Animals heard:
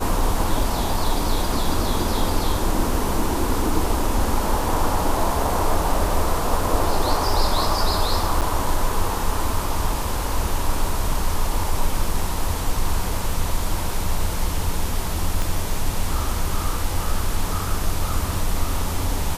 American Crow, Common Yellowthroat, Ovenbird